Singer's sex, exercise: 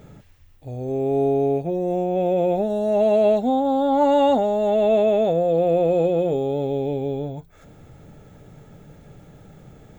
male, arpeggios